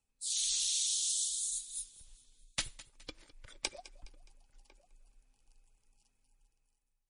Coke bottle open
opening a plastic bottle of coca-cola (125 ml)
coke, kitchen, coca-cola, bottle, open